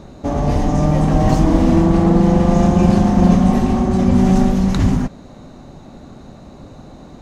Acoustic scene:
bus